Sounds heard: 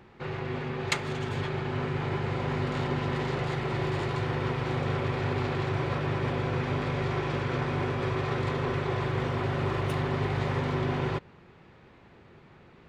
microwave